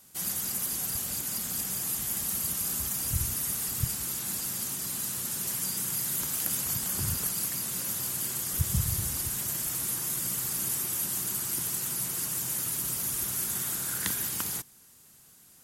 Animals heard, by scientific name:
Gryllus campestris